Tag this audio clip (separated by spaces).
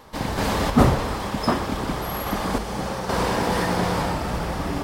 polyclinic limassol siren